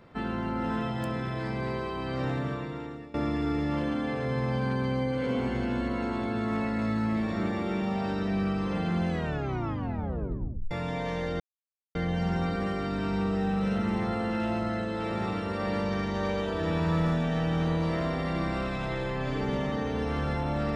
07.05.2011: about 11.40. pipes in the Zmartwychwstania Church on Dabrowki street in Poznan/Poland.
music, pipes, poland, church, test, pipe, field-recording, poznan